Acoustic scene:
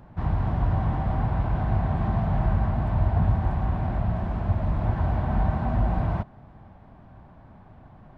car